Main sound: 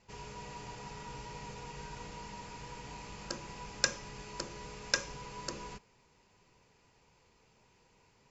valve